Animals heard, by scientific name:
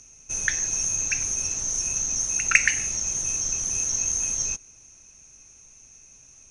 Leptodactylus podicipinus